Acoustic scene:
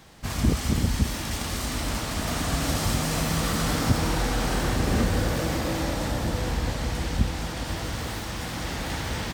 street